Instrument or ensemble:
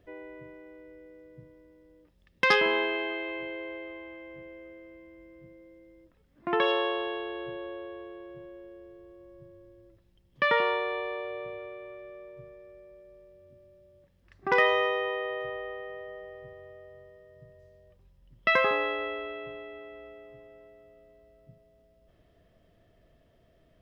electric guitar